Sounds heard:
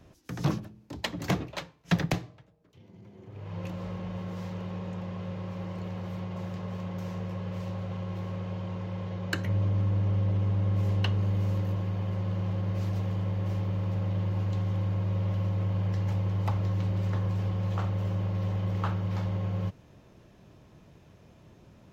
footsteps, light switch, microwave